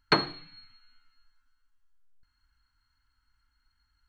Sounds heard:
piano, keyboard (musical), musical instrument, music